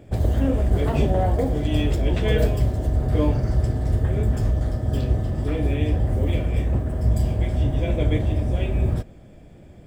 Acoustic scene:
crowded indoor